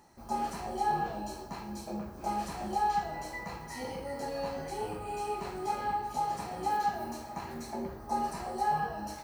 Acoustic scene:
cafe